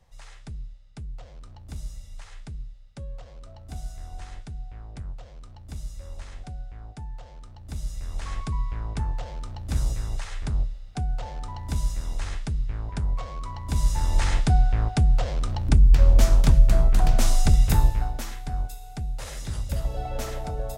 DaHooda 120 BPM
A short clip from one of my Original Compositions.
Equipment used: Audacity, Yamaha Synthesizer, Zoom R8 Portable Studio, Hydrogen and my gronked up brain.
Audio, Beats, Blues, Clips, Country, Dub, Dubstep, EDM, Electro, Guitar, Hip, Hop, House, Jam, Keyboards, Music, Original, Rap, Rock, Synth, Techno, Traxis